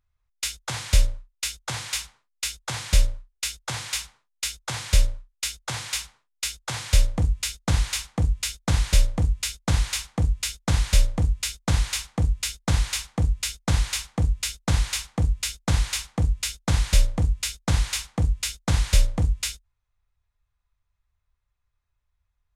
120 bpm 909 House beat pattern
Simple house loop made in FL Studio 11
120, bpm, techno, beat, electro, house, pattern, loop